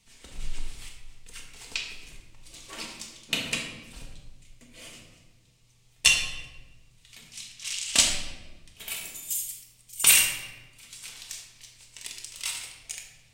Someone putting stuff into a handbag.
handbag, packing, stuff